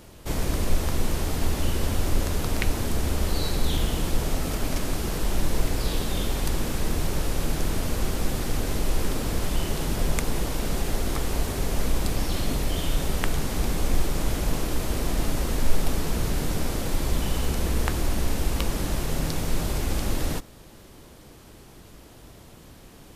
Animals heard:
Blue-headed Vireo